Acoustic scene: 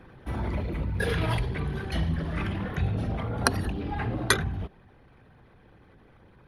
restaurant